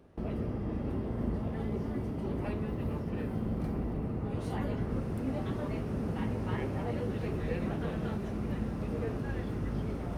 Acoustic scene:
subway